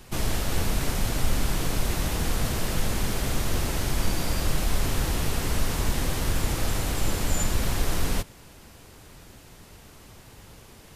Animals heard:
Black-throated Green Warbler, Golden-crowned Kinglet